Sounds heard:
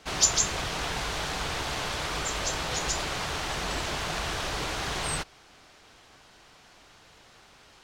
thunder, rain, water, thunderstorm